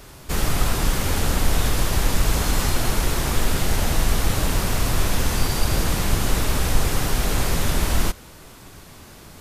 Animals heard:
Black-throated Green Warbler